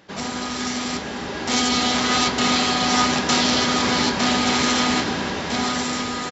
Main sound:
slide rail